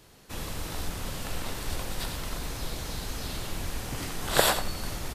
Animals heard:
Black-throated Green Warbler, Ovenbird